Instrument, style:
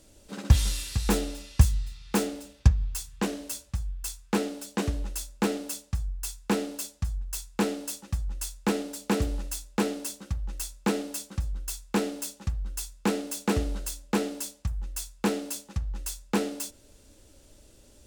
drum kit, jazz